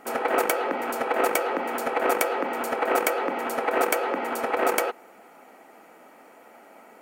Space Tunnel 7
beat, dance, electronica, loop, processed